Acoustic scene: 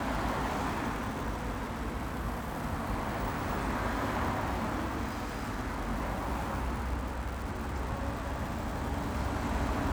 street